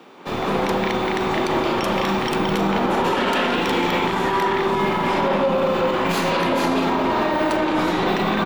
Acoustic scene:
restaurant